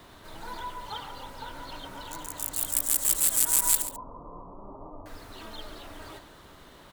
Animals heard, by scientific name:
Pseudochorthippus parallelus